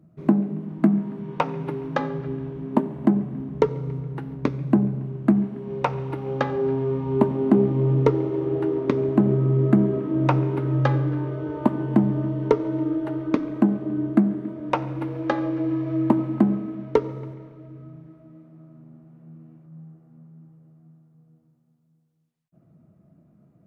Could be a calm scene before an ambush, before a big revolt, or a stealth level of a game.
Heavily processed and slowed down flute from JamieWilson1112, at various pitch to multiply the layers:
And processed bongo samples from the pack of KJose: